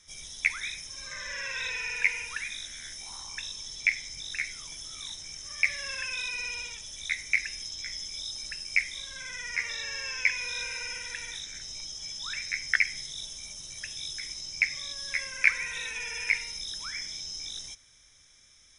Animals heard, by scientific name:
Leptodactylus fuscus, Leptodactylus podicipinus, Physalaemus albonotatus, Pithecopus azureus